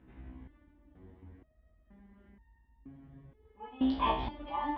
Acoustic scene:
elevator